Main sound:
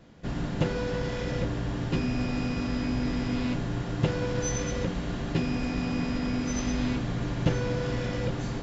slide rail